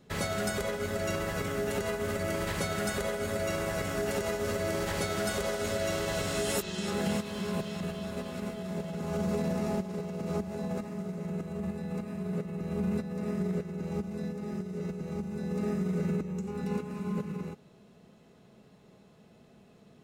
Nuclear Bass Drop Guitar Sample Experimental